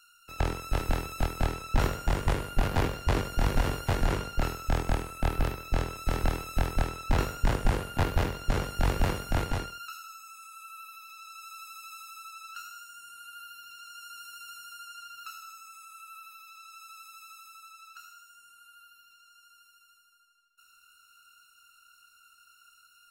Fight Music Synth Tense Loop
Quick Tense Synth Loop for Fight Scene.
ambient, battle, beat, digital, dnd, dragons, dungeons, dungeonsanddragons, electronic, epic, fantasy, fast, game, loop, music, podcast, rhythmic, rpg, scifi, synth, tense